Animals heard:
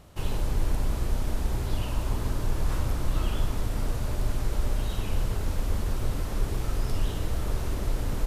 Red-eyed Vireo